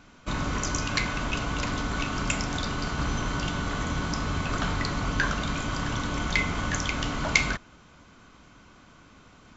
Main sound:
pump